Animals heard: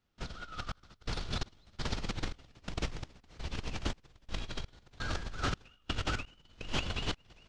American Crow, Chipping Sparrow, Great Crested Flycatcher, Red-eyed Vireo, Unknown